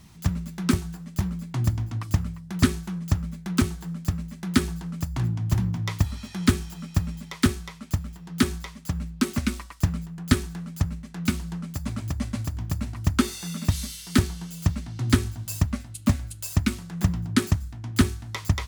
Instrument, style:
drum kit, rock